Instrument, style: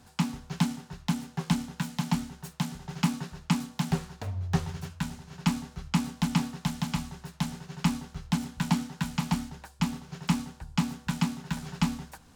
drum kit, neworleans